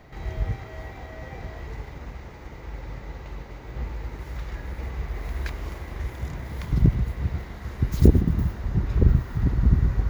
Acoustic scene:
residential area